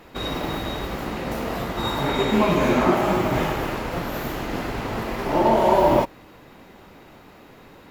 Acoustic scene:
subway station